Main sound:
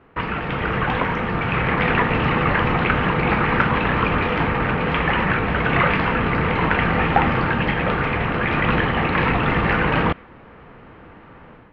pump